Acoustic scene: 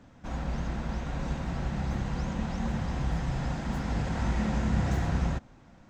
residential area